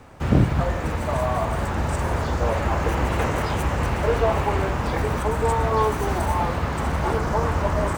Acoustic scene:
street